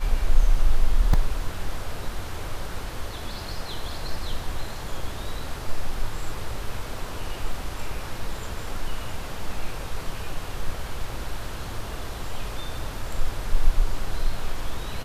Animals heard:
American Robin, Common Yellowthroat, Eastern Wood pewee